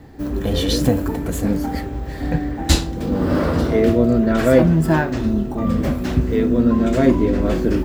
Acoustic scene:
restaurant